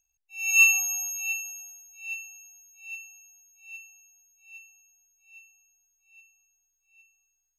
A fairly simple faded note.